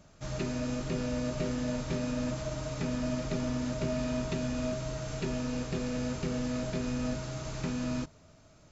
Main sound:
slide rail